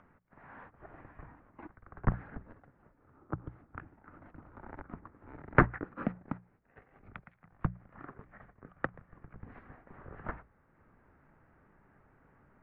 Handling and opening a box from Amazon
Handling and opening a medium-sized Amazon box. Ripping the package open after shaking it. Pulling out the plastic air pouches and multiple small products from the box. Rustling items around. Setting items down on a desk. Throwing the box.
Recorded in my studio on a Neumann TLM 103 microphone.
amazon, handle, opening, packaging, plastic, shake, squish, ziplock